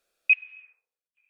Short beep sound.
Nice for countdowns or clocks.
But it can be used in lots of cases.
beep, beeping, bit, computer, counter, d, digital, hit, menu, select